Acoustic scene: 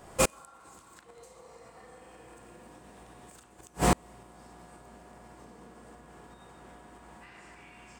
subway station